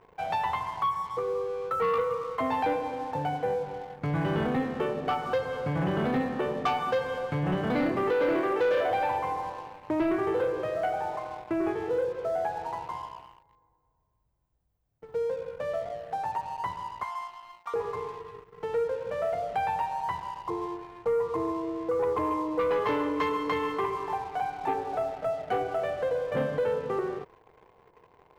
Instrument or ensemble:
solo piano